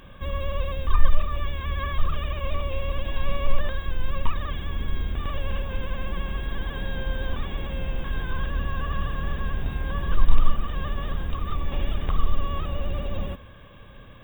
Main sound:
mosquito